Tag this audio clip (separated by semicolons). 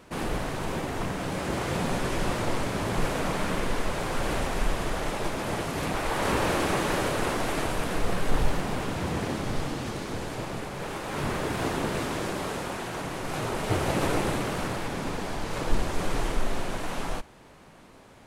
beach; wave; shore; rocks; water; sea; north-Ayrshire; crash; windy; wind; saltcoats; clyde